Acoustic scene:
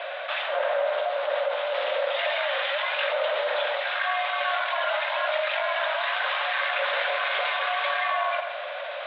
kitchen